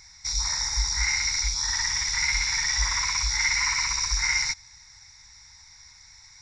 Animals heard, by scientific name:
Boana albopunctata, Physalaemus cuvieri